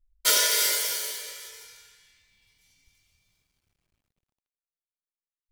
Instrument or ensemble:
hi-hat cymbal